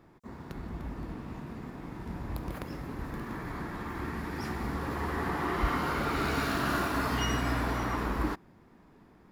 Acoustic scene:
residential area